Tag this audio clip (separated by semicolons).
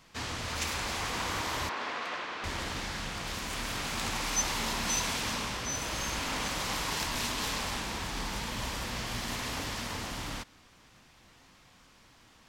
Mont; Montreal; wet; people; street; Canada